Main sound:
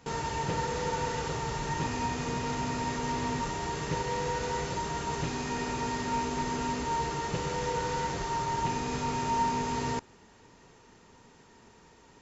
slide rail